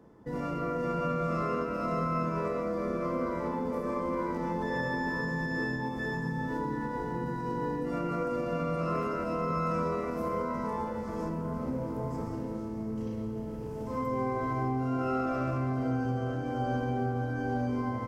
Eglise Angoulème
I was in the church of Angoulème (F) when to my delight organ practise begun. Quality is not extremely good but the ambience is nicely catched imho. Anyone who knows the organ work, I'd like to know!
church, zoom-h2, field-recording, whisper, practise, organ, angouleme, ambience, tourists